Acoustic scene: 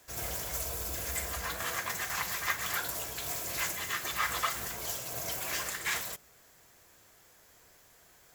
kitchen